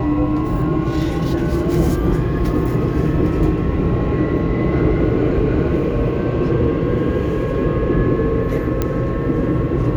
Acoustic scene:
subway